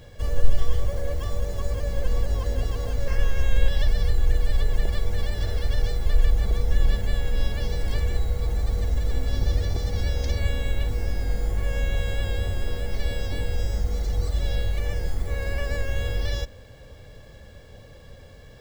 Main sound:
mosquito